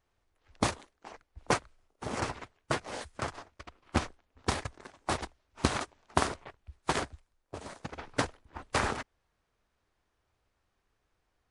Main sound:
footsteps